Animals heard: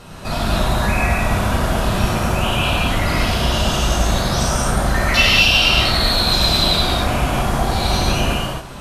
Gray Catbird, Red-eyed Vireo, Red-winged Blackbird